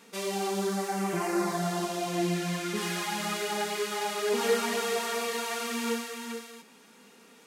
Riser 6 Flicker
Strings for riser 5. 150 bpm
progression, strings, beat, synth, melody, techno, 150-bpm